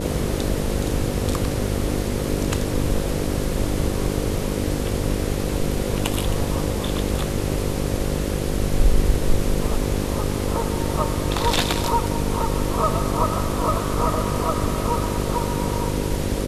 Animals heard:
Canada Goose